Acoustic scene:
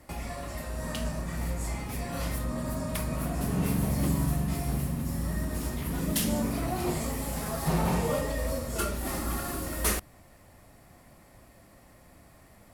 cafe